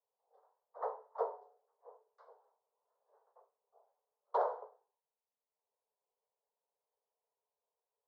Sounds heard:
door open close